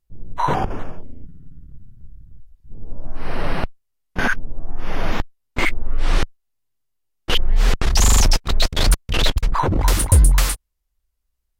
Silly Drums
beats, dnb, drums, house, lockers, processed, stuff